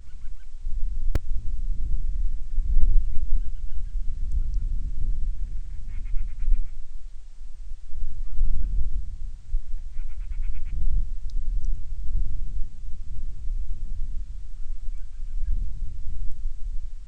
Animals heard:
Band-rumped Storm-Petrel